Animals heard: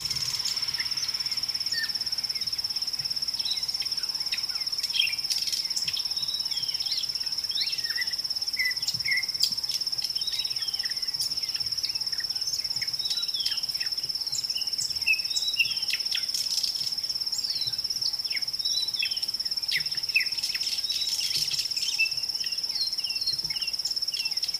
Red-backed Scrub-Robin